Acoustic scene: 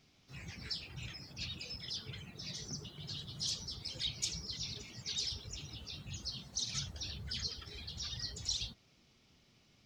park